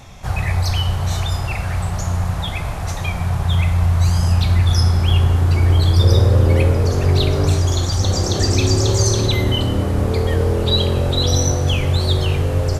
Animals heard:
Gray Catbird, Ovenbird